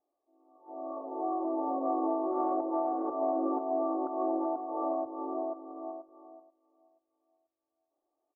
Neo Sweep
A light sweep effect useful for subtler transitions